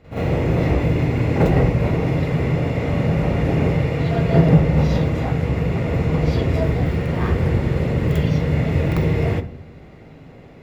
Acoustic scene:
subway